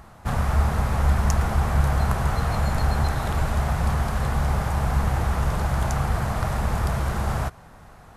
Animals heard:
Song Sparrow